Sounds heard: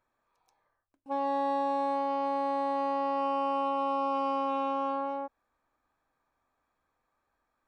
wind instrument and woodwind instrument, musical instrument, music